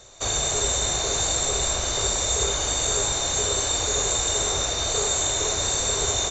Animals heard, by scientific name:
Boana faber